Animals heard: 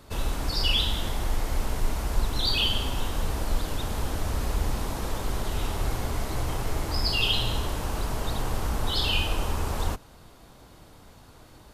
Red-eyed Vireo